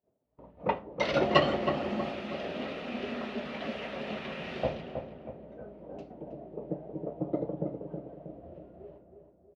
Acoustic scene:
kitchen